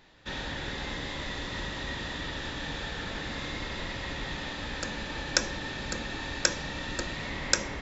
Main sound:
valve